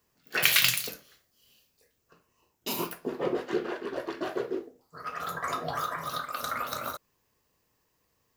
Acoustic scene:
restroom